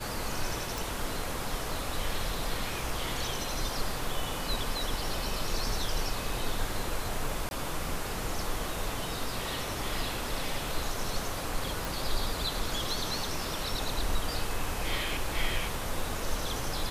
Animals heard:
Green-tailed Towhee, Mountain Chickadee, Red-breasted Nuthatch, Steller's Jay, Yellow-rumped Warbler